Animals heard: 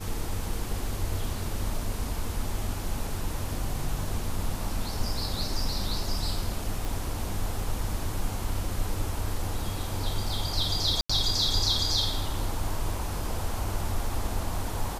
Blue-headed Vireo, Common Yellowthroat, Ovenbird